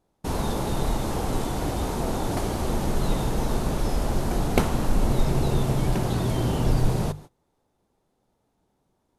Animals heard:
Red-winged Blackbird